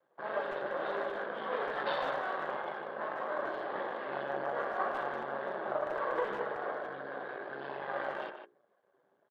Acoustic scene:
crowded indoor